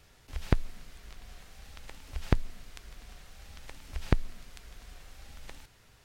Clicks and pops recorded from a single LP record. I carved into the surface of the record with my keys, and then recorded the sound of the needle hitting the scratches. The resulting rhythms make nice loops (most but not all are in 4/4).
analog, glitch, loop, noise, record